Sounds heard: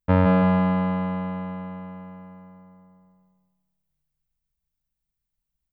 keyboard (musical), musical instrument, music